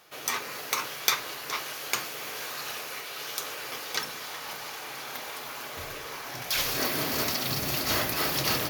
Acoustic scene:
kitchen